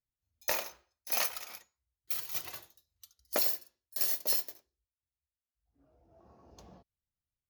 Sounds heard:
cutlery dishes, phone ringing, wardrobe drawer open close